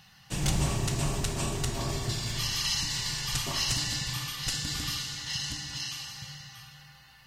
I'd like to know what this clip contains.
spanish war drums on million gal fuel tanks with tablas cymbals at end
beat, drum, drum-loop, groovy, percussion, percussion-loop, rhythm